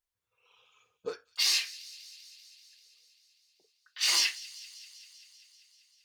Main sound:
sneeze